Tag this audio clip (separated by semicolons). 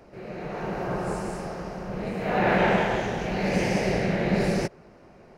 16; bit